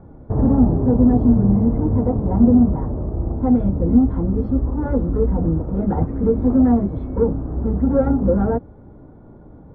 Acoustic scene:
bus